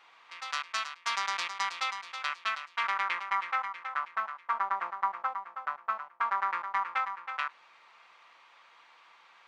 TR LOOP 0419
loop psy psy-trance psytrance trance goatrance goa-trance goa
goatrance, goa-trance, trance, psytrance, psy, goa, psy-trance, loop